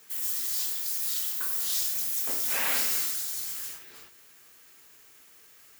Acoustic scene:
restroom